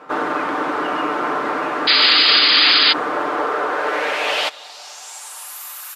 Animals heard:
American Robin, Cedar Waxwing